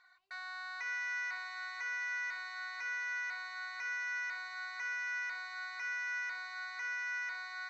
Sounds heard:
siren, alarm